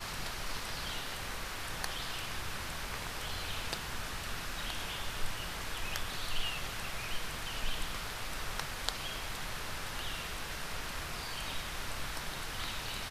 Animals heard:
Ovenbird, Red-eyed Vireo, Scarlet Tanager